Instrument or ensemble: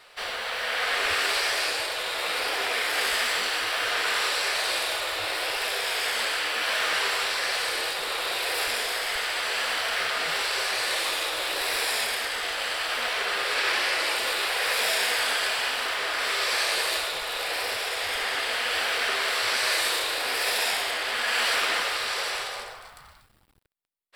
ocean drum